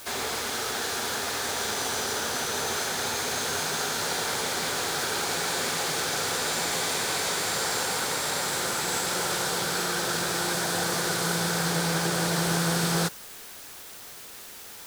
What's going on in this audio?
jet engine start, CRJ 900
You will also be able to hear the APU in the background before the engine starts because that's how airplanes work. Some airplanes just have quieter APUs.
Recorded with ICD UX560, possibly while using a deadcat.